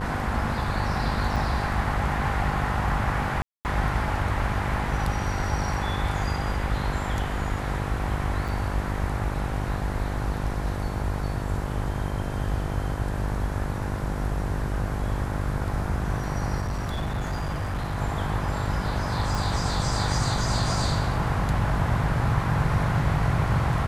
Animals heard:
Common Yellowthroat, Ovenbird, Song Sparrow